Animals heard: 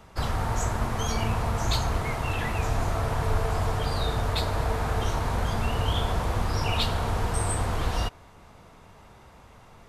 Gray Catbird, Red-winged Blackbird